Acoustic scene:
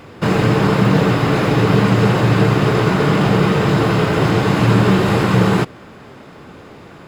elevator